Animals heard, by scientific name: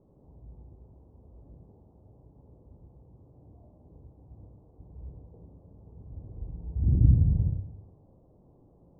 Popplepsalta aeroides